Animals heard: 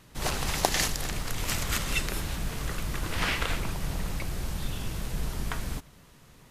Red-eyed Vireo